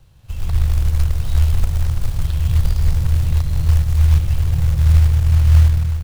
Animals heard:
Blackburnian Warbler, Eastern Wood pewee, Red-eyed Vireo